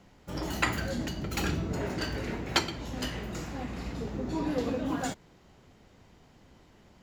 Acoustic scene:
restaurant